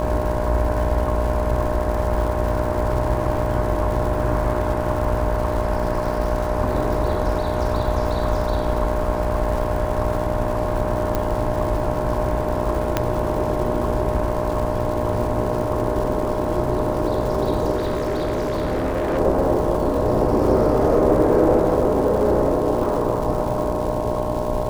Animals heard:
Black-throated Blue Warbler, Ovenbird